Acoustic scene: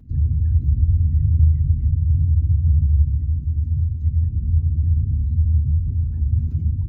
car